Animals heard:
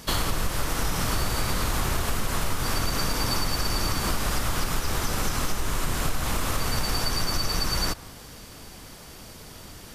Black-throated Green Warbler, Blackburnian Warbler, Dark-eyed Junco